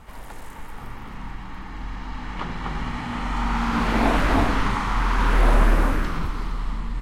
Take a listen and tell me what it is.
the road
Somehow this recording reminds me of the start of the binaural radioplay "The Mist". Traffic in a village at night. EM172 microphones into PCM-M10 recorder.
cars, field-recording, nighttime, road, traffic